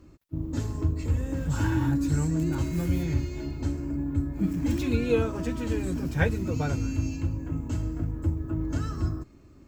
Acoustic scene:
car